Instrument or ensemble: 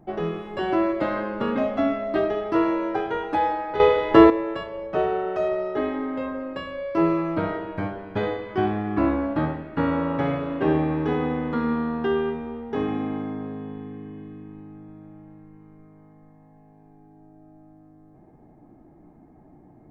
solo piano